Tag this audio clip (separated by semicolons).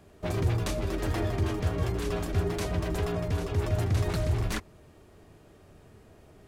music; synthesis